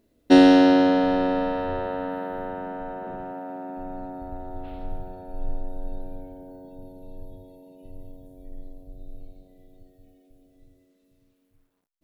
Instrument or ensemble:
harpsichord